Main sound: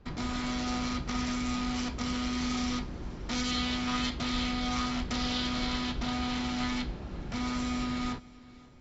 slide rail